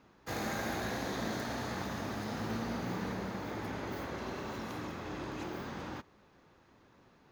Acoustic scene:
street